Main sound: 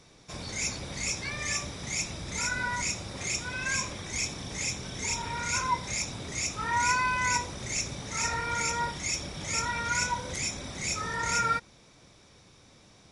cat meow